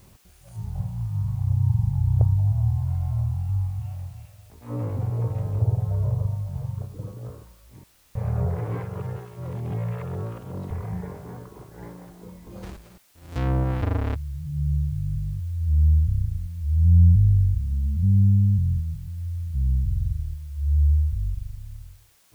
Hungry As a Lion
My poor tummy won't stop grumbling! Oooooouuugh! I need food! My stomach really needs it now, and it has been 235 hours now. But I decided to wait a while longer. I don't know how long I'm going to take this starving moment, but my angry stomach is getting more hungrier as a lion!
belly, borborygmi, borborygmus, females, growl, growling, growls, grumble, grumbles, grumbling, humans, hungry, moan, moaning, moans, recording, roar, roaring, roars, rumble, rumbles, rumbling, sound, soundeffect, sounds, starvation, starving, stomach, tummy